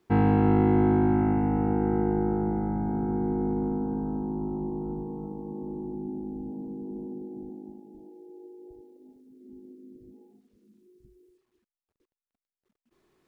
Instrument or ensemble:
harpsichord